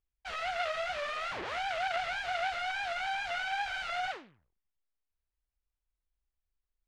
Just the output from an analog box circuit I played with for only half an hour or so to try to get the overall feeling of how it sounds when the dentist is drilling into your head. Wavering is overdone, etc., but it was just an experiment. NOT A REAL RECORDING. Why? Well, it was based on a discussion on the forum where no one seemed to be suggesting anything that filled the void.